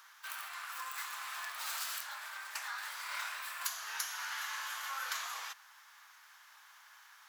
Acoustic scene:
cafe